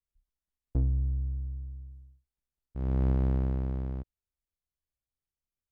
SAMPLE CHAIN for octatrack